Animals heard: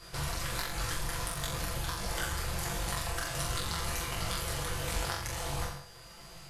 Wood Thrush